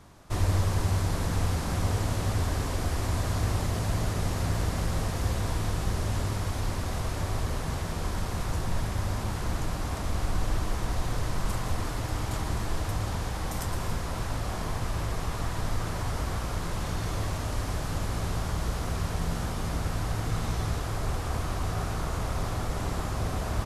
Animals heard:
Gray Catbird